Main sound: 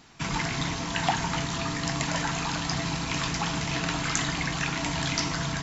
pump